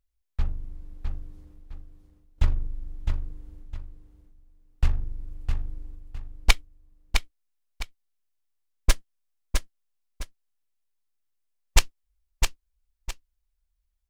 Rubber band being played by strumming and snapping it.
Band, OWI, Plucking, Rubber, Strumming